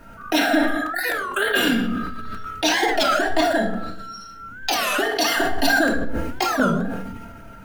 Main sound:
cough